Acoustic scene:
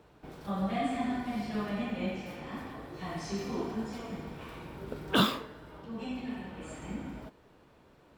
subway station